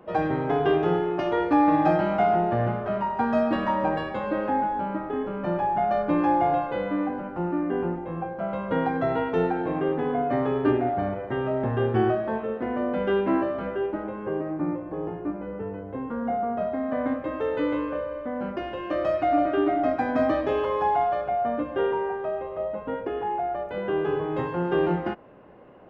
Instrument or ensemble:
solo piano